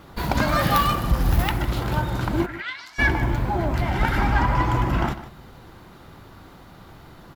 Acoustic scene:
park